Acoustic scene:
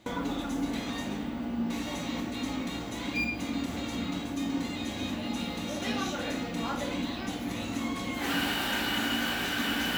cafe